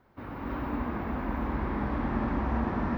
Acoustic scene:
street